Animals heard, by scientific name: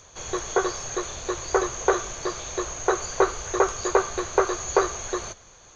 Adenomera marmorata, Boana faber